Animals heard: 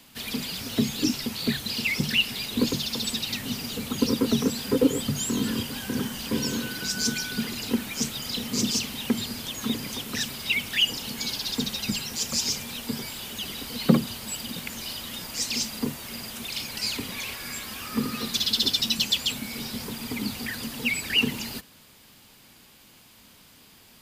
Common Bulbul, Mariqua Sunbird, Red-cheeked Cordonbleu, Tawny-flanked Prinia